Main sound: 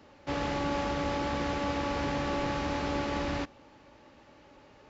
fan